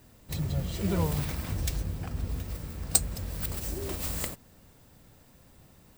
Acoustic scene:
car